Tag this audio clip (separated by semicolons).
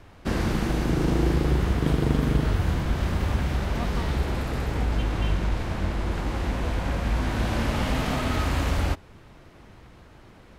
America; busy; intersection; medium; pedestrians; Peru; South; traffic